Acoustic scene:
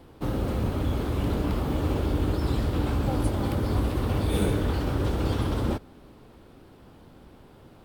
subway station